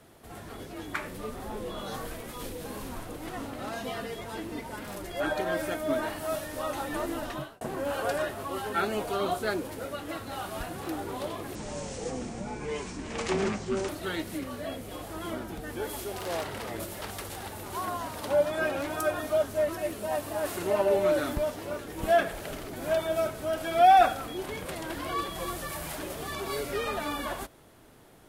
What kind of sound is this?
ambiance marche 3
A market place outside of Paris, voices of buyers,fruits and vegetable sellers, typical french atmosphere. Recorded with a zoom h2n.
french, market-place, France, Paris, language